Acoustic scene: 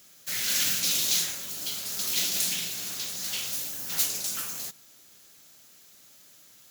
restroom